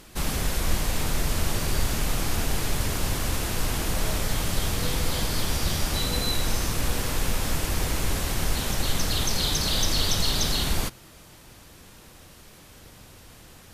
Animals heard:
Black-throated Green Warbler, Mourning Dove, Ovenbird